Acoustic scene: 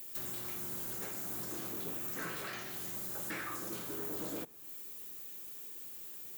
restroom